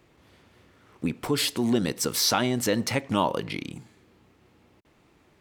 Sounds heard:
male speech and man speaking, speech, human voice